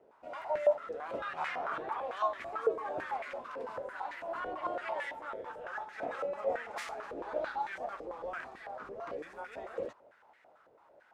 crowd ext medium backyard punk party in crowd1
backyard, crowd, ext, medium, party, punk